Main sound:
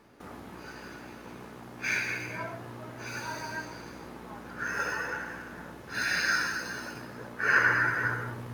sigh